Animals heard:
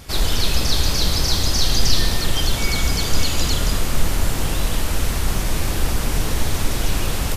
Hermit Thrush, Ovenbird